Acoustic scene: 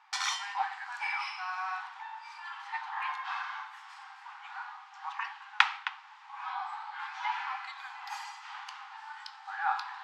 restaurant